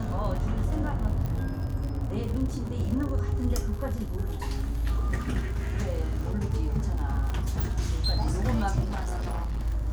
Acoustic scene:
bus